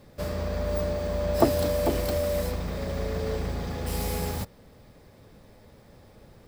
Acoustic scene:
car